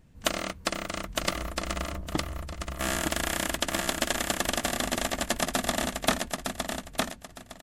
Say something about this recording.
sonido de una silla crujiendo.